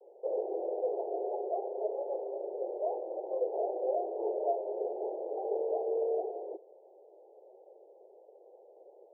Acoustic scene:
bus